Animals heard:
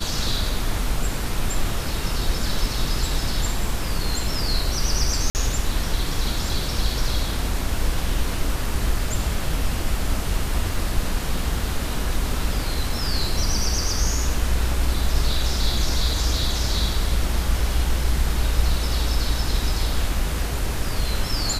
Black-throated Blue Warbler, Ovenbird